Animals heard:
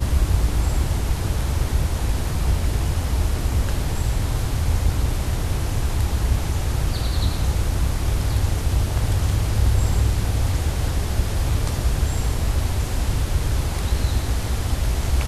American Goldfinch, unidentified bird